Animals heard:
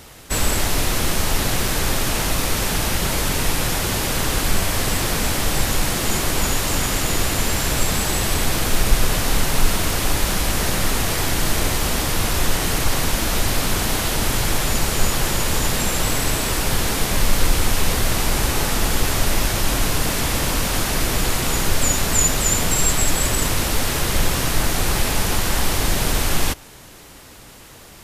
Golden-crowned Kinglet